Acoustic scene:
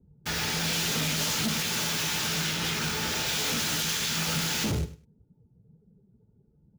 restroom